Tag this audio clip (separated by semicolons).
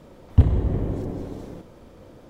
bass-drum; drum; hit